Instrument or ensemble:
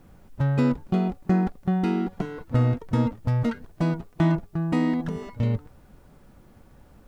acoustic guitar